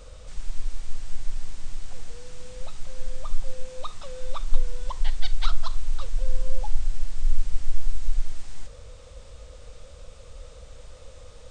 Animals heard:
Hawaiian Petrel